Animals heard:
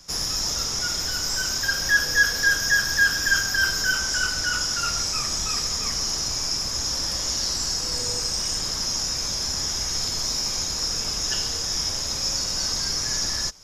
Buff-throated Woodcreeper